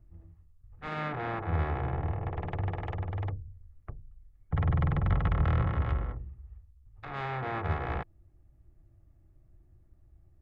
Creaky Garden Door 2
Creaky Garden Door recorded with sound devices 722 and jez riley french contact microphones.